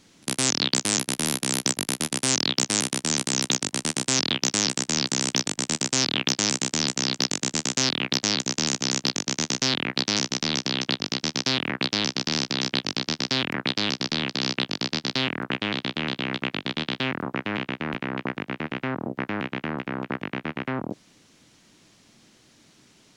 TB303 Made with Acid machine 130BPM
techno, loop, acid, house, tb303, tb303squarewave, retro, 303, squarewave, bassline, synth, electronic